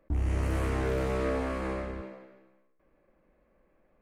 Just a little inception horn sound that I created by as a demo for my friend.
horn, heavy, strong, inception, clear